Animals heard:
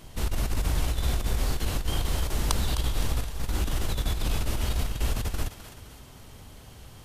Red-eyed Vireo